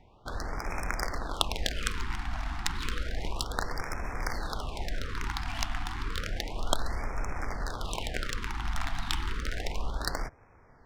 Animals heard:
Black-throated Green Warbler, Red-eyed Vireo